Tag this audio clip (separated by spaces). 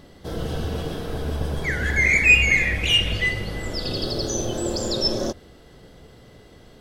recording birds field